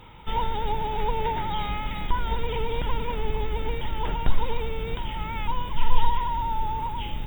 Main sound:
mosquito